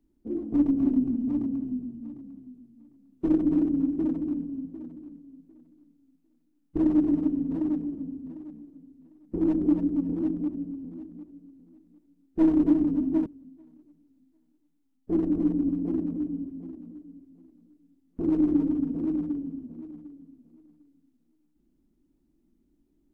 HV-bruit-primordiale
Sound that couldn't be heard just before The Big Bang.
Made with Nlog PolySynth, recorded with Audio HiJack, edited with WavePad, all on a Mac Pro.
sfx, fx, effect, strange, freaky